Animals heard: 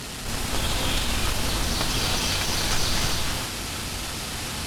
Ovenbird, Red-eyed Vireo